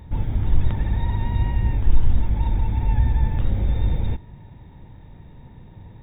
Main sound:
mosquito